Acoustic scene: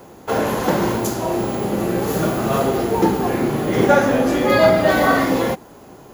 cafe